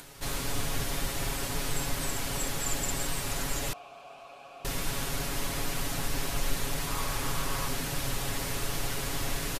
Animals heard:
Golden-crowned Kinglet